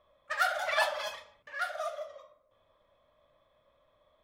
Turkeys gobbling in barn
Turkeys gobbling in a barn; short